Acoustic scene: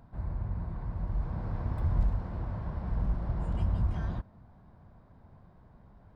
car